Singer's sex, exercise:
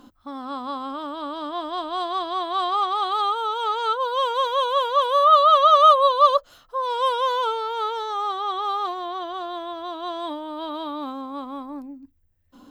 female, scales